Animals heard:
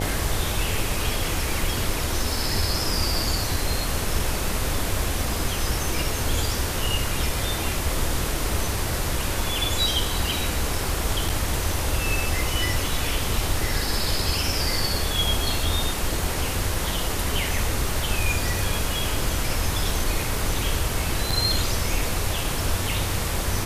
Black-headed Grosbeak, Hermit Thrush, Hermit Warbler, Orange-crowned Warbler, Pacific-slope Flycatcher